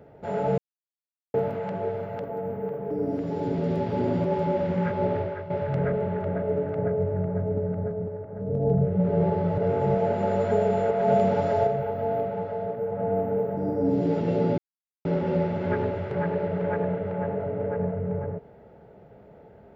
I have recently built a granular sampler in PureData and have been using various samples in it and creating cool patches with it. this is one of the more technical patches.